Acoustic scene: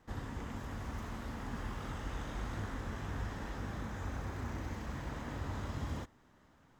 street